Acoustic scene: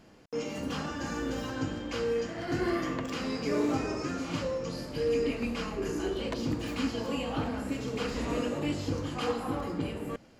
cafe